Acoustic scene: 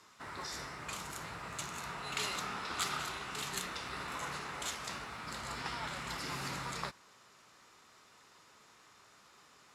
residential area